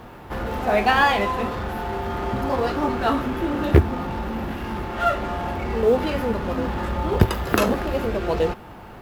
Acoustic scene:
restaurant